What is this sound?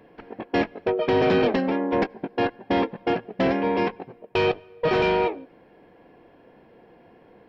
House Guitar Loop 1
Funky guitar loop